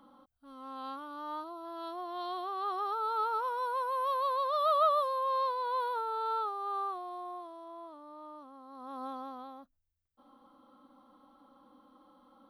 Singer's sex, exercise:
female, scales